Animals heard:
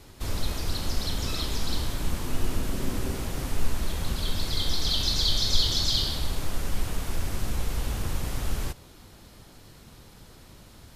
Ovenbird, Yellow-bellied Sapsucker